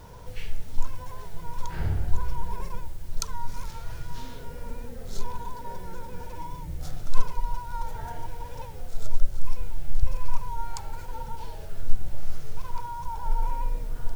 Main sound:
mosquito